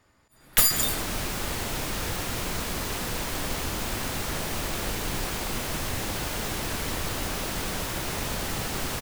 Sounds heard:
keys jangling, domestic sounds and home sounds